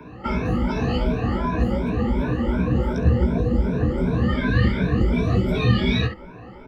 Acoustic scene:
subway station